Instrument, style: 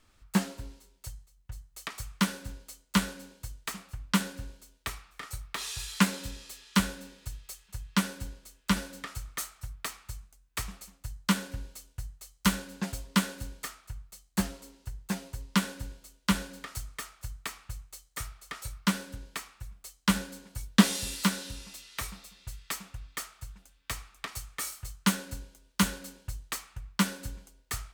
drum kit, reggae